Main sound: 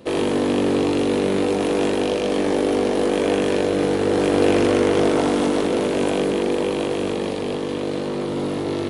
lawn mower